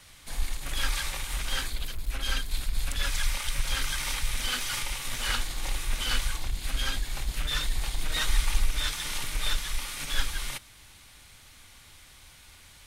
31.10.2014 - 01-30 UHR - FAHRRAD QUIETSCHT WEIL DRECK IN SCHUTZBLECH
These samples were made with my H4N or my Samsung Galaxy SII.
I used a Zoom H4N mobile recorder as hardware, as well as Audacity 2.0 as Software. The samples were taken from my surroundings. I wrote the time in the tracknames itself. Everything was recorded in Ingolstadt.
ambiance, field-recording, nature